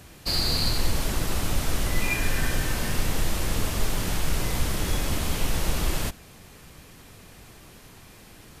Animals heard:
Pine Warbler, Wood Thrush